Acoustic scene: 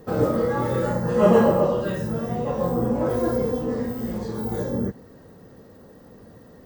crowded indoor